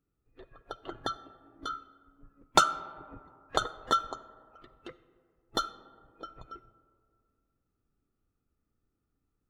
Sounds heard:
chink and clink, glass